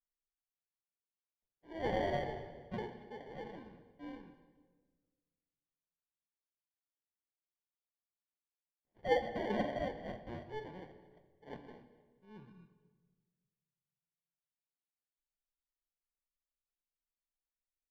gasps small crowd
A small crowd of 5-6 voices (both male and female) gasping in surprise and alarm. Startled/disgusted/shocked tone. Two separate gasps are included.
alarmed, amazed, breath, crowd, disgusted, female, gasp, gasping, group, horror, inhale, male, scared, shock, shocked, startled, surprise, voice